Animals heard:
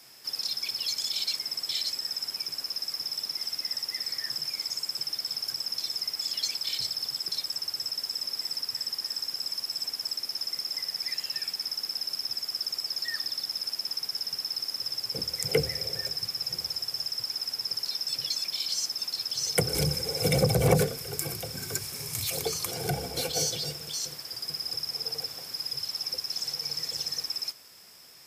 Fork-tailed Drongo